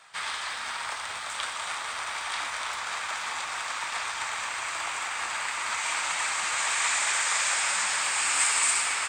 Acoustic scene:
street